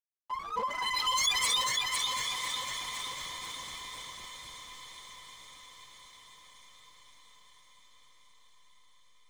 shuniji sweep01
Recorded from Shuniji vst plugin. 2 octave C to C glide (white notes only)
jungle, sweep, Shuniji